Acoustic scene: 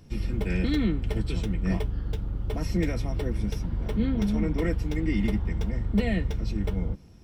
car